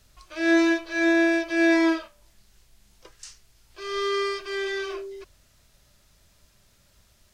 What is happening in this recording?
violin practise 01
Recording of my son practising his violin for the first time, at home. It's a piece of danish music, writtien by Halfdan Rasmussen and Daniel Helldén and its called "Blæsten har så travlt". Roughly translated to "the wind is in a hurry".
Recorded with a TSM PR1 portable digital recorder, with external stereo microphones. Edited in Audacity 1.3.5-beta on ubuntu 8.04.2 linux.
music, practise, violin